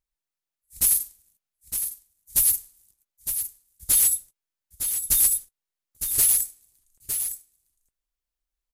drop bag of coins